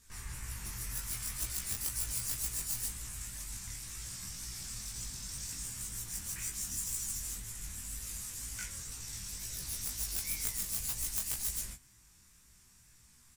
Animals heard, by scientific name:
Pseudochorthippus parallelus